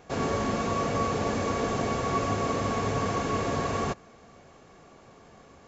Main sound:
fan